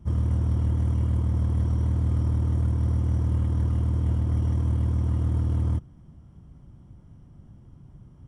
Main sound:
car